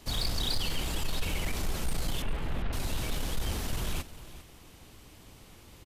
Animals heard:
Mourning Warbler, Red-eyed Vireo